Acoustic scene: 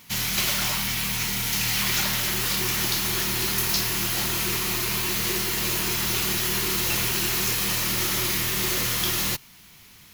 restroom